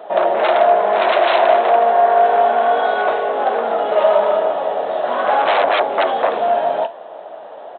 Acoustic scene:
cafe